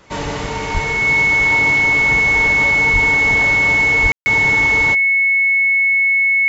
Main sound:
fan